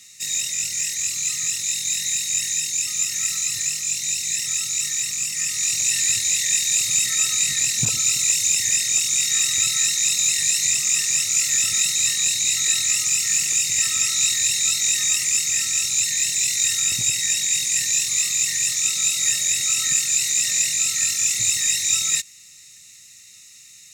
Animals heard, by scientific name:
Mecopoda elongata